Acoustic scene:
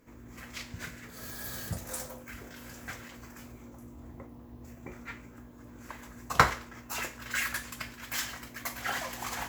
kitchen